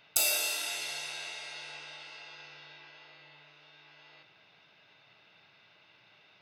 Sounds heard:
crash cymbal, cymbal, percussion, musical instrument, music